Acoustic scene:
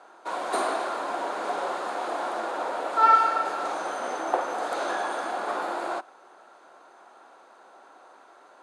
subway station